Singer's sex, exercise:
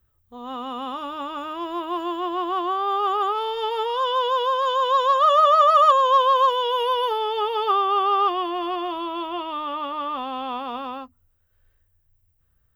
female, scales